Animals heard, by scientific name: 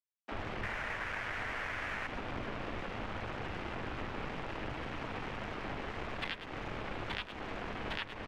Tessellana lagrecai